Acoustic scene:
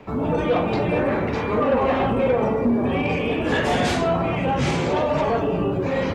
cafe